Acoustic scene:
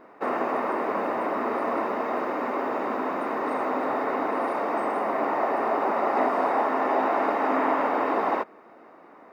street